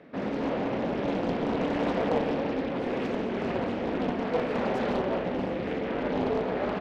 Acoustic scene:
crowded indoor